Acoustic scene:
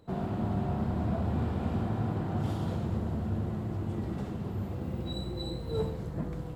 bus